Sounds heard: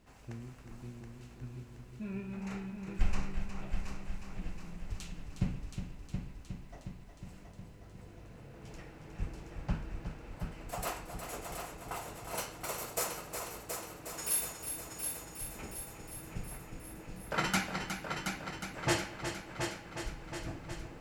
cutlery dishes, footsteps, microwave, window open close